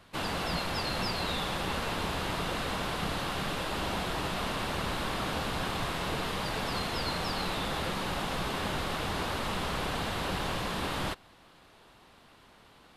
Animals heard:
Cabanis's Ground-Sparrow